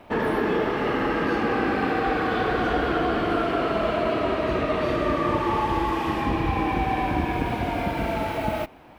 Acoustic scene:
subway station